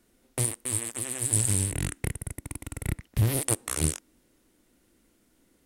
Farts Fake 001.
fake, fart, rectum, bowel, funn, rectal, funny, farts, smell, brew, amek, macabre, breaking, trump, gass, weird